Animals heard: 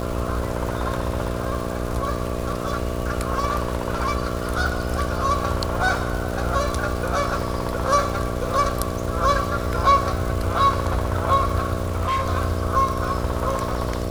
Canada Goose, Downy Woodpecker, Red-winged Blackbird, Swamp Sparrow